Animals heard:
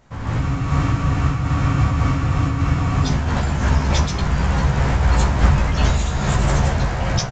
Red-winged Blackbird